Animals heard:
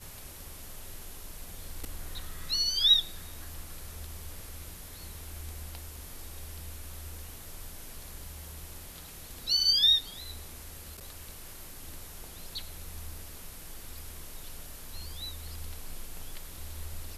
Erckel's Francolin, Hawaii Amakihi